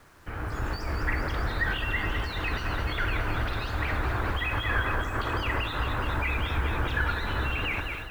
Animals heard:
Eastern Towhee, Gray Catbird